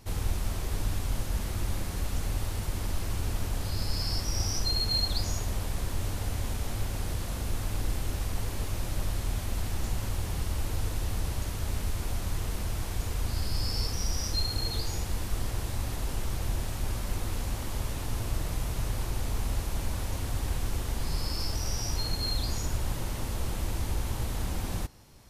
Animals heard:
Black-throated Green Warbler